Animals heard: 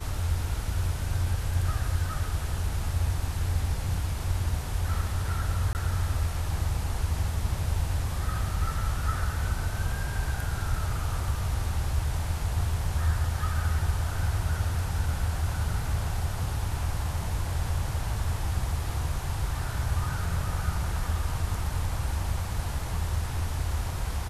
American Crow